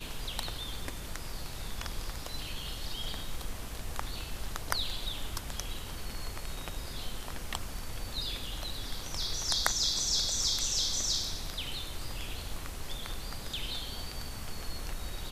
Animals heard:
Black-capped Chickadee, Eastern Wood pewee, Ovenbird, Red-eyed Vireo